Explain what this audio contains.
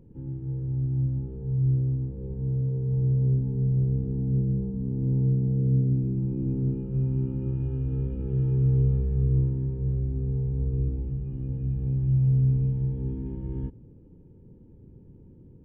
Pad 008 - La Doceur - C3
This sample is part of the “Pad 008 – La Doceur” sample pack. Nice pad, quite soft. The pack consists of a set of samples which form a multisample to load into your favorite sampler. The key of the sample is in the name of the sample. These Pad multisamples are long samples that can be used without using any looping. They are in fact playable melodic drones. They were created using several audio processing techniques on diverse synth sounds: pitch shifting & bending, delays, reverbs and especially convolution.